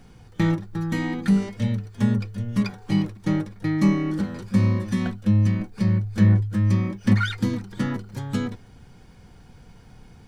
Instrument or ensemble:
acoustic guitar